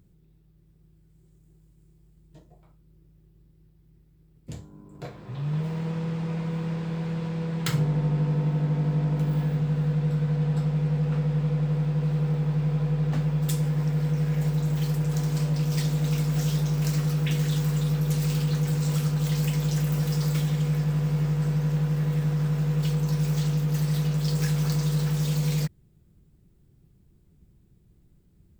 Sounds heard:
microwave, running water